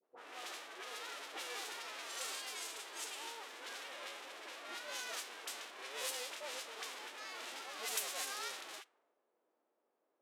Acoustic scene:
park